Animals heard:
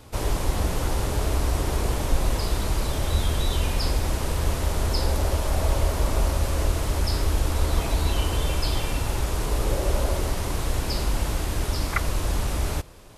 Eastern Phoebe, Veery